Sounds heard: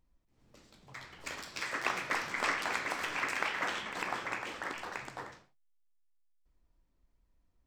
applause, human group actions